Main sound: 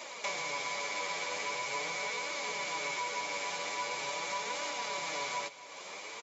pump